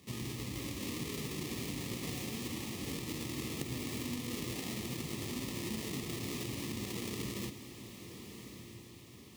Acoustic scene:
crowded indoor